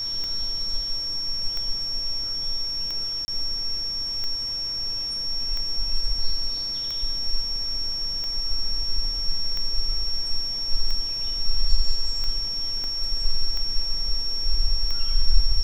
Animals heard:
American Crow, American Robin, Mourning Warbler, Ovenbird, Red-breasted Nuthatch, Scarlet Tanager